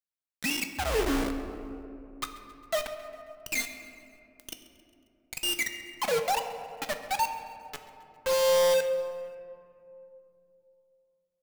Robot sound fx.
strange, machine, digital, Robot, electronics, noise, electronic, wall-e, sci-fi, mechanical, sound-design, future, fx, weird, artificial